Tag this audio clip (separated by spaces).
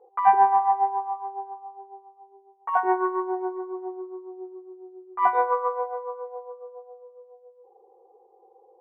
ambient bell chill chords fun hip-hop keys loop progression summer synth trap tyler tyler-the-creator